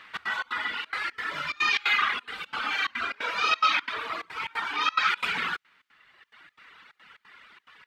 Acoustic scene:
crowded indoor